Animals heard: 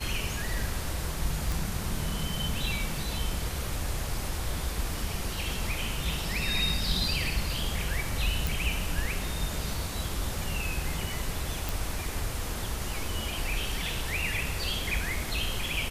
Black-headed Grosbeak, Orange-crowned Warbler